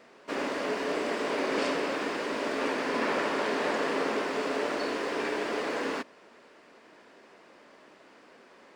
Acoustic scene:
street